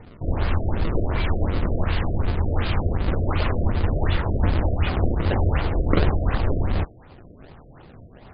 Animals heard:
Brown Creeper, Hermit Thrush, Red-eyed Vireo